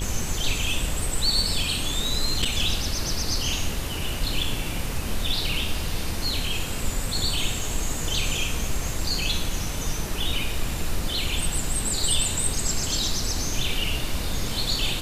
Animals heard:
Black-and-white Warbler, Black-throated Blue Warbler, Eastern Wood pewee, Red-eyed Vireo